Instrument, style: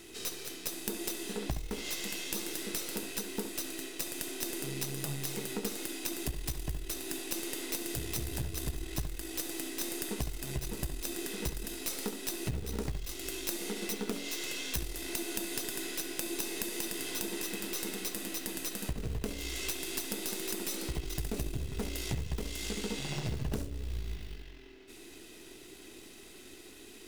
drum kit, jazz